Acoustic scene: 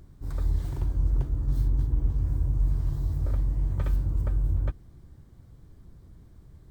car